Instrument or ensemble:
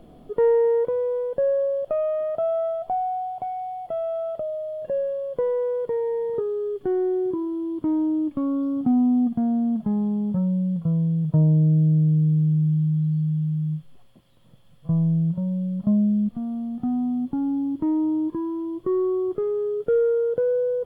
electric guitar